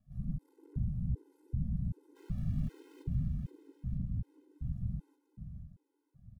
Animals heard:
Canada Goose